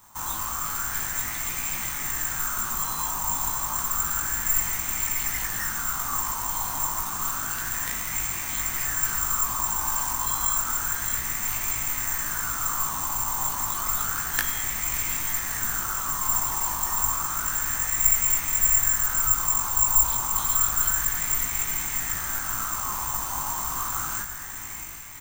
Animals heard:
Dusky Flycatcher, Green-tailed Towhee, MacGillivray's Warbler, Mountain Chickadee, Mountain Quail